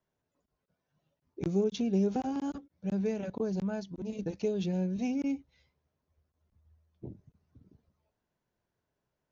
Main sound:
sigh